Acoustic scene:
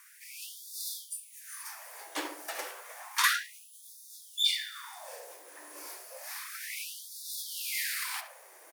elevator